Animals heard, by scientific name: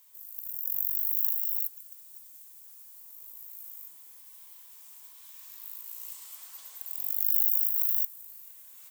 Saga hellenica